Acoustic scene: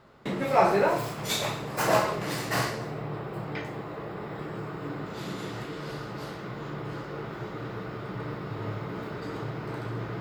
elevator